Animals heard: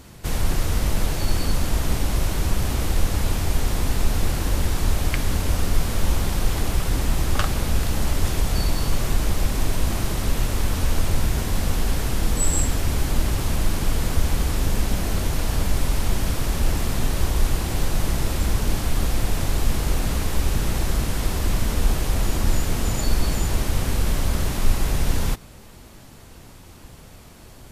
Black-throated Green Warbler, Golden-crowned Kinglet